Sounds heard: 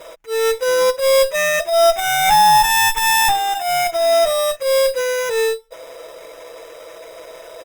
wind instrument and woodwind instrument, musical instrument, music